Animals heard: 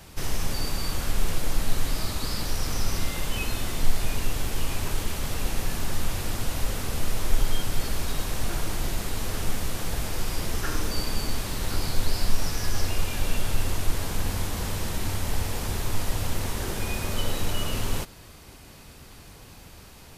Black-throated Green Warbler, Hermit Thrush, Northern Parula, Scarlet Tanager